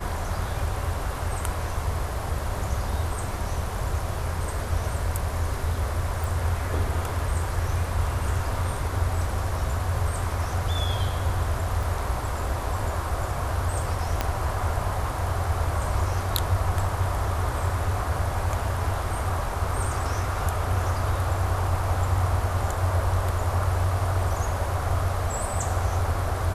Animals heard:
Blue Jay, Tufted Titmouse